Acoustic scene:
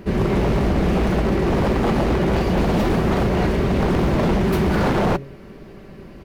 subway